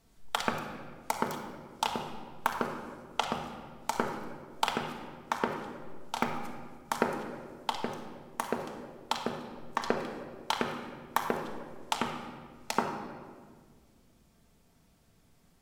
Walking on ceramic tiles: high heels. Recorded with a ZOOM H2 in a bathroom of a house, normalized with Audacity.